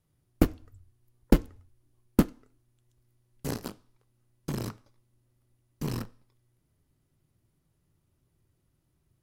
Beatbox sounds by Deadman as used in my DeadmanBeatbox soundfont and upcoming Deadman Beatbox VSTi.